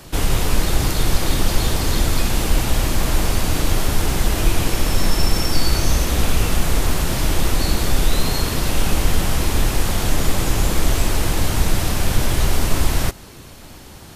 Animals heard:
Black-throated Green Warbler, Blackburnian Warbler, Eastern Wood pewee, Ovenbird